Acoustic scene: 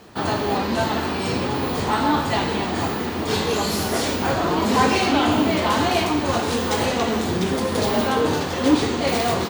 cafe